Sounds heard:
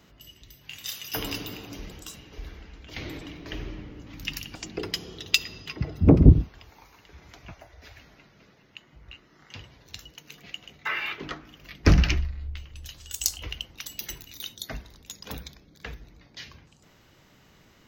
door open close, footsteps, keychain